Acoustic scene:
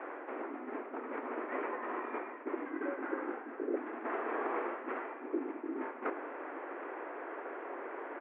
residential area